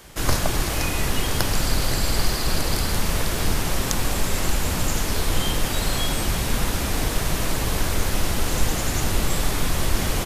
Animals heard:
Black-capped Chickadee, Golden-crowned Kinglet, Hermit Thrush, Pine Warbler